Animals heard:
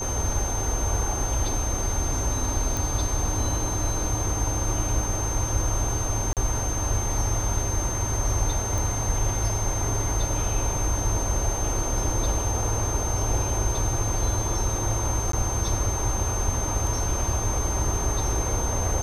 Red-winged Blackbird, unidentified bird